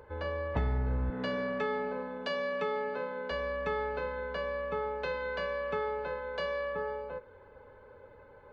Simple various piano music
A bit of sad various piano music, can be used for all kind of projects.
Created by using a synthesizer and recorded with a Zoom H5. Edited with audacity.